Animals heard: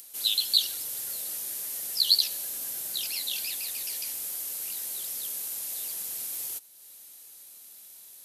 Eurasian Skylark, Hawaii Amakihi